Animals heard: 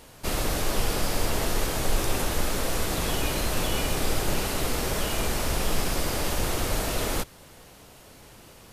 American Robin, Orange-crowned Warbler